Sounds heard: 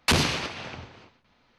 explosion